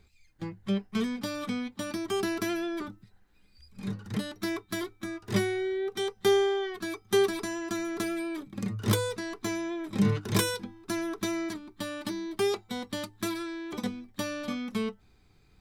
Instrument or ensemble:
acoustic guitar